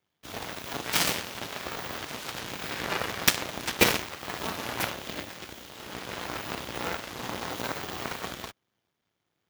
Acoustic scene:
cafe